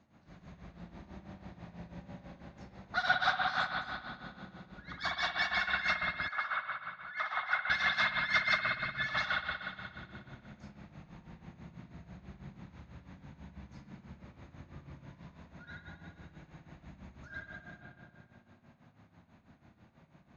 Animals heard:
Gray-headed Chachalaca, Rufous-capped Warbler